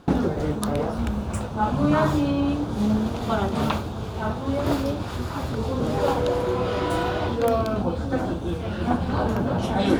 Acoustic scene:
crowded indoor